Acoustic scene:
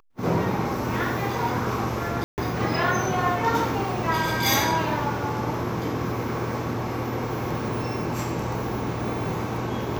cafe